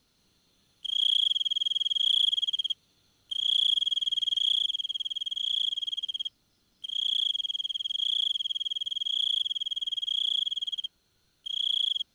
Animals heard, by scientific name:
Teleogryllus mitratus